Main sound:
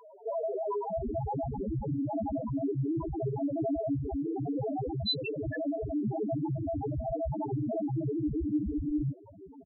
fan